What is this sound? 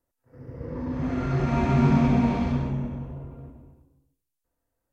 Once more, a plastic soda straw in a 32-oz. plastic soft drink cup being scraped up and down in the lid. I made several different recordings of me manipulating the straw for these monster sounds to get variety, so it won't sound like the same clip over and over. The lower sounds are pulling the straw out and the higher sounds are pushing the straw in. Recorded with a Logitech USB mic and run through Audacity with gverb and pitch changes. Some of the tracks (there are about 4 or 5) are also reversed.
horror, howl, monster, roar, scream